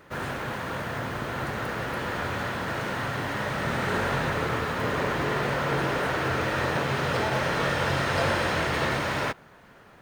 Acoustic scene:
residential area